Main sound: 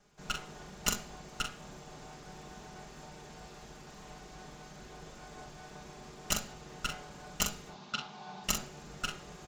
valve